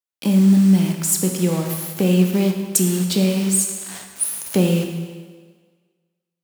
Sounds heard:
female speech and woman speaking, speech, human voice